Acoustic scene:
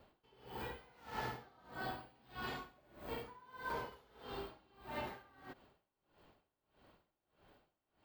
cafe